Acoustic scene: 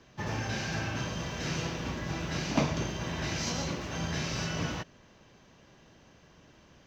crowded indoor